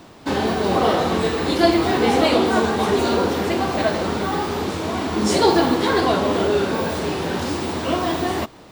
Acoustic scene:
cafe